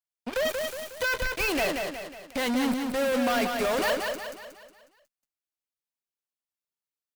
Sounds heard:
yell, shout, human voice